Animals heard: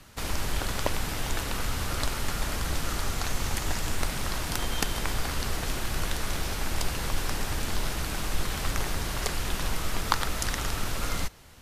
American Crow, Hermit Thrush